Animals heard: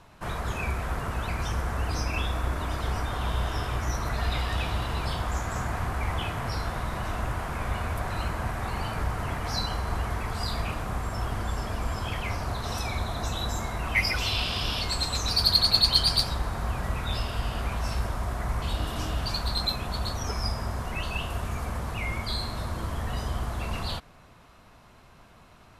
Gray Catbird, Red-winged Blackbird, Song Sparrow